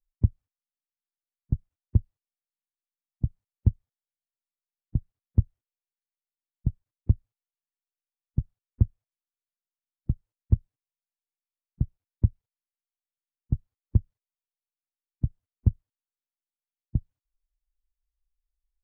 Human heartbeat made in LMMS
heartbeat, heart-beat, heart